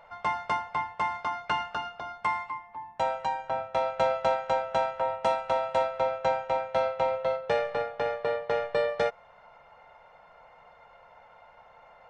Song5 PIANO Fa 3:4 80bpms
80, beat, blues, bpm, Chord, Fa, HearHear, loop, Piano, rythm